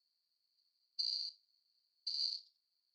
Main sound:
throat clearing